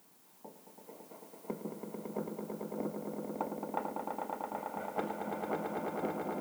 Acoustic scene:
kitchen